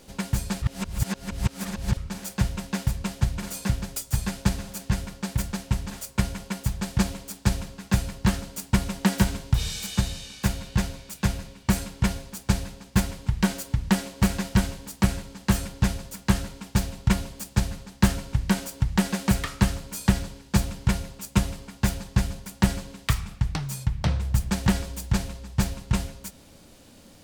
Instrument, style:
drum kit, latin